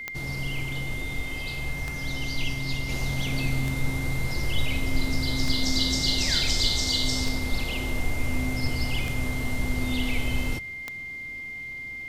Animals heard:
Chestnut-sided Warbler, Ovenbird, Red-eyed Vireo, Wood Thrush